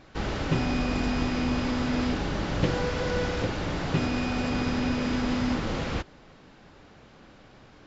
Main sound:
slide rail